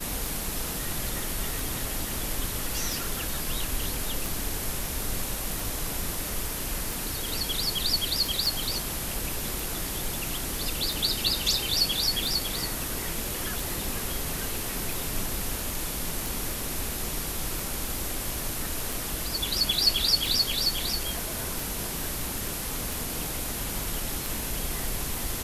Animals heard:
Hawaii Amakihi, House Finch